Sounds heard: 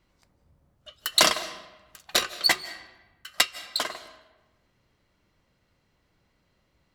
bicycle, vehicle